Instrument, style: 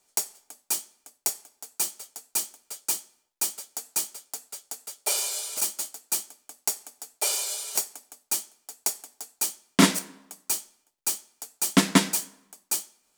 drum kit, rock